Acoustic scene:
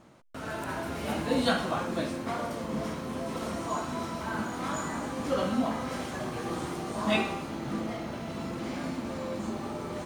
crowded indoor